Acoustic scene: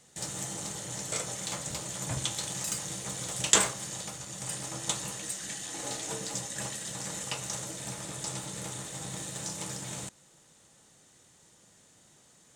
kitchen